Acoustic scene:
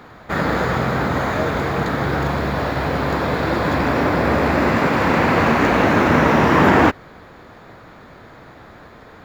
street